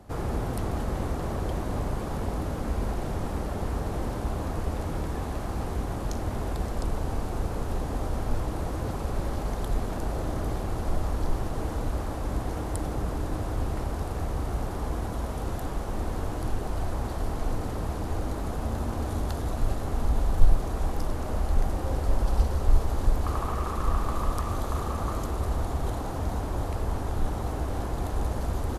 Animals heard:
Yellow-bellied Sapsucker